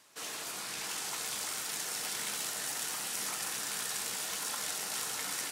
Shower water bath
in a bathroom with the shower on